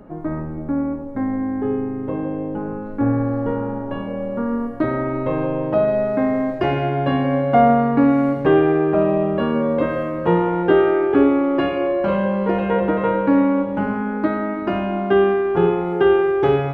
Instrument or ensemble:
solo piano